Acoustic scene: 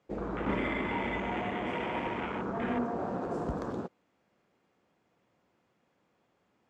subway station